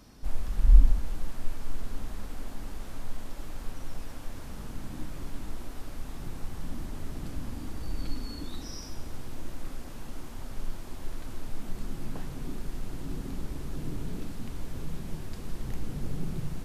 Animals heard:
Black-throated Green Warbler